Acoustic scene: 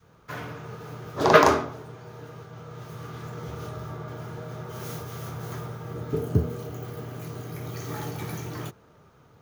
restroom